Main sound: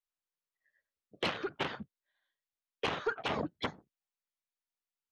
cough